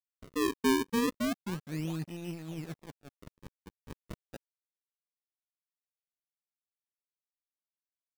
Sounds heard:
laughter, human voice